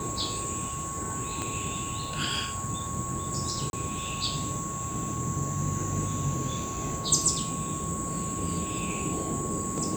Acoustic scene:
park